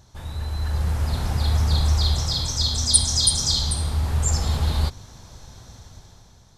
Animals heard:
Black-capped Chickadee, Eastern Wood-Pewee, Ovenbird